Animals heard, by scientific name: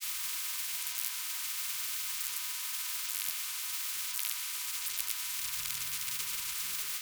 Poecilimon gracilis